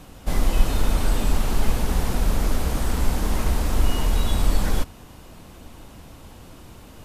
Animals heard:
Hermit Thrush